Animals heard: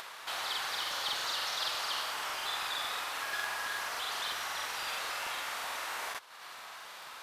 Black-throated Green Warbler, Blue Jay, Ovenbird, Red-eyed Vireo